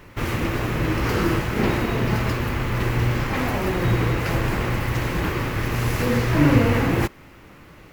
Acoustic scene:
subway station